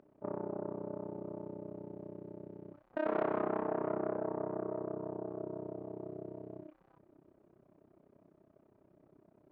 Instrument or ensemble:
electric guitar